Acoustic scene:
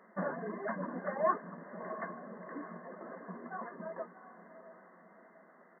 residential area